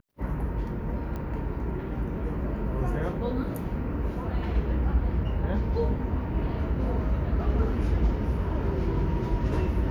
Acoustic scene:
subway station